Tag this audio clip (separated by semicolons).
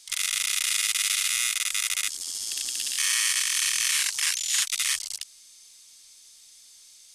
alien; annoying; computer; damage; data; digital; error; experimental; file; futuristic; glitch; laboratory; noise; noise-channel; noise-modulation; processed; random; sci-fi; sound-design